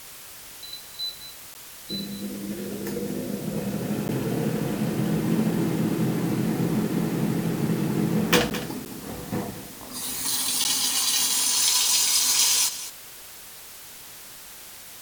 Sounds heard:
microwave, running water